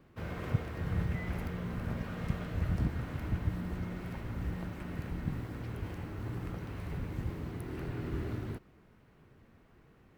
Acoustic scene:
residential area